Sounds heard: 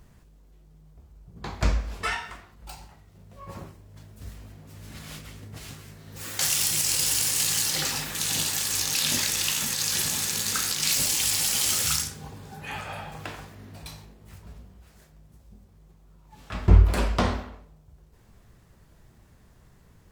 door open close, light switch, running water